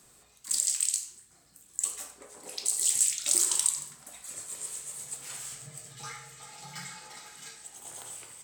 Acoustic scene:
restroom